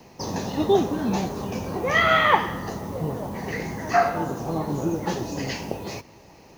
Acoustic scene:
park